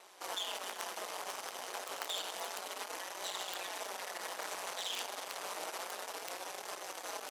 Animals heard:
Boat-billed Flycatcher